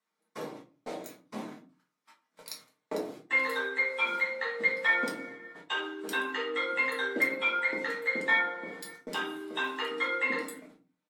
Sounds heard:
footsteps, phone ringing